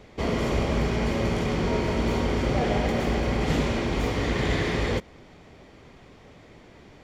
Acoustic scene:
subway station